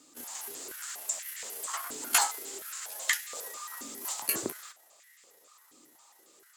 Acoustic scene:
kitchen